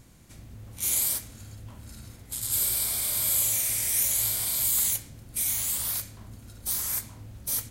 spraying paint with a graffiti spraypaintcan
recorded with zoom H2N